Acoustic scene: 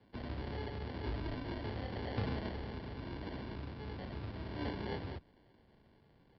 cafe